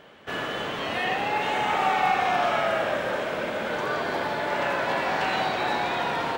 Urheilukilpailut, yleisurheilu, yleisö viheltää / Large crowd whistling, sports competition, athletics, audience, whistle, disappointed shouting
Yleisön vihellyskonsertti stadionilla. Vihellys, pettynyttä huutoa. (EM 1994, Helsinki).
Paikka/Place: Suomi / Finland / Helsinki, Olympiastadion
Aika/Date: 07.08.1994
Athletics, Audience, Competition, Crowd, Field-Recording, Finland, Finnish-Broadcasting-Company, Huuto, Ihmiset, Ihmisjoukko, Katsomo, Kilpailut, Kisat, People, Soundfx, Sports, Stadion, Stadium, Suomi, Tehosteet, Urheilu, Urheilukilpailut, Urheilukisat, Vihellys, Whistle, Yle, Yleisradio, Yleisurheilu